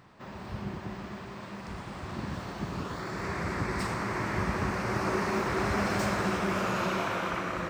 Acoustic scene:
street